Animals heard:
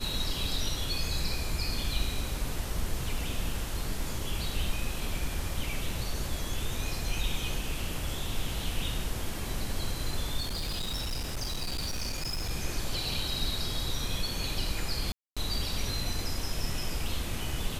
Black-and-white Warbler, Eastern Wood pewee, Red-breasted Nuthatch, Red-eyed Vireo, Winter Wren